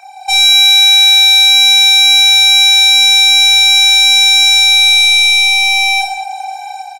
EBow Guitar G4 RS
Sample of a PRS Tremonti guitar being played with an Ebow. An Ebow is a magnetic device that causes a steel string to vibrate by creating two magnetic poles on either side of the string.